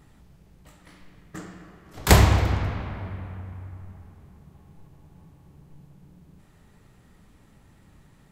Door Smash 1
Door slamming shut. A heavy door falls closing shut on its own at HTW Berlin.
Recorded with a Zoom H2. Edited with Audacity.
doors, denied, htw-berlin, slamming, berlin, shut, slam, metal, campus, school, shutting, field-recording, echo, bang, door, heavy, gate, banging, close, university, entrance, closing, htw, architecture